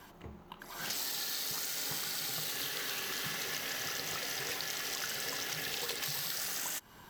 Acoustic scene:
restroom